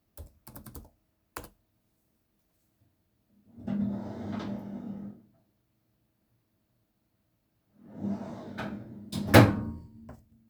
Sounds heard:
keyboard typing, wardrobe drawer open close